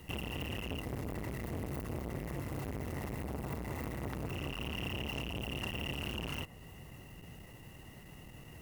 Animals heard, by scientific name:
Oecanthus californicus